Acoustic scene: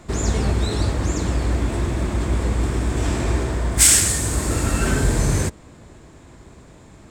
street